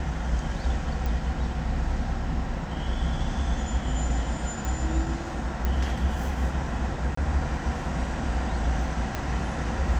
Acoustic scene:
residential area